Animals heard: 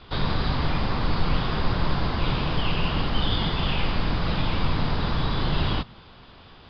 Blackburnian Warbler, Red-eyed Vireo, Scarlet Tanager, Veery